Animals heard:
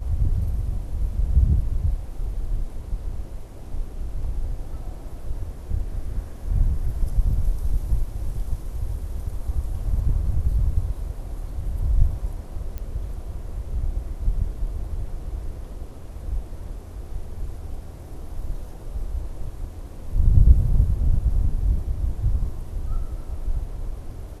Canada Goose